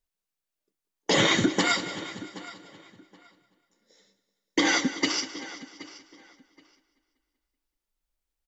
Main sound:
cough